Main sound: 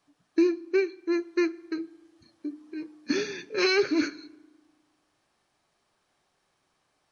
crying